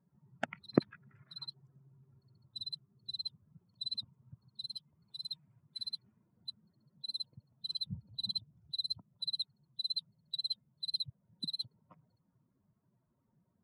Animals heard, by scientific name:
Gryllus campestris